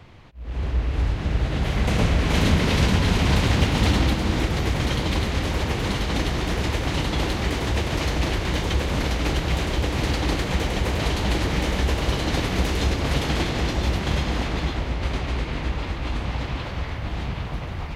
GO Train 7;15 am passby
am, 15, go, 7, train, passby, toronto